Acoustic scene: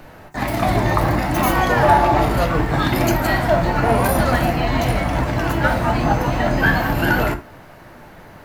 park